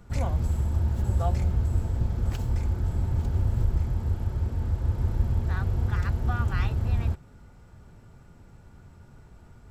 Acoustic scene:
car